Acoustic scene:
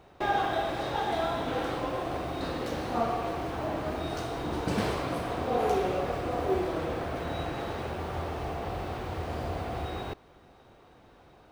subway station